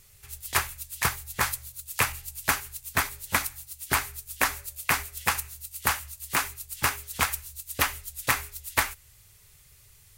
Jerusalema 124 bpm - Percussion
This is a mix of my percussion recordings to the song Jerusalema by Master KG.
Contains: djembe x 4 (2x doubled), shaker, shekere, TheNight, cowbell, Birds.